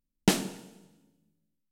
BRZ SNARE 001 - WOH
This sample pack contains real snare drum samples, each of which has two versions. The NOH ("No Overheads") mono version is just the close mics with processing and sometimes plugins. The WOH ("With Overheads") versions add the overhead mics of the kit to this.
These samples were recorded in the studio by five different drummers using several different snare drums in three different tracking rooms. The close mics are mostly a combination of Josephson e22S and Shure SM57 although Sennheiser MD421s, Beyer Dynamic M201s and Audio Technica ATM-250s were also used. Preamps were mainly NPNG and API although Neve, Amek and Millennia Media were also used. Compression was mostly Symetrix 501 and ART Levelar although Drawmer and Focusrite were also used. The overhead mics were mostly Lawson FET47s although Neumann TLM103s, AKG C414s and a C426B were also used.
close, drum, live, overheads, real, room, snare, space, stereo